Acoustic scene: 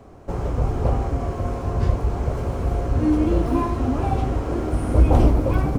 subway